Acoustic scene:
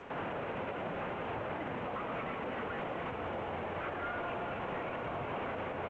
subway station